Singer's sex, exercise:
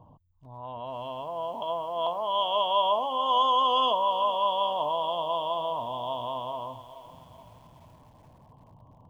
male, arpeggios